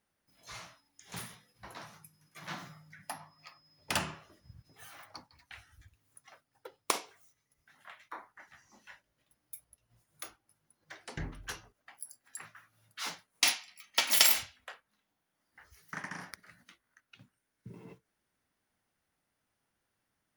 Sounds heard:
door open close, footsteps, keychain, light switch